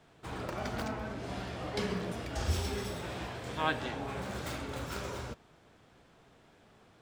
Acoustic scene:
restaurant